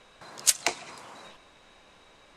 Arrow Release and Hit
Actual recording of a compound bow (child size) with an aluminum shaft arrow, blunt tip on a plastic and foam target. Approx. 9:30am, on a sunny brisk morning.
Releasefield-recording, Bow, Arrow